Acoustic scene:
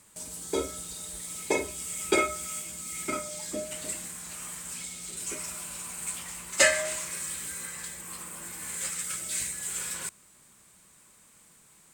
kitchen